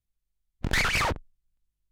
Typical sound of a needle scratching/sliding on a vinyl record.